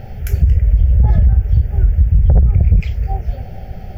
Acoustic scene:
park